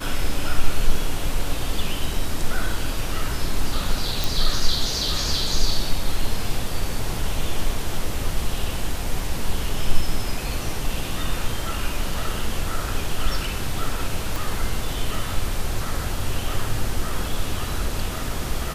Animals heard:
American Crow, Black-throated Green Warbler, Ovenbird, Red-eyed Vireo, Winter Wren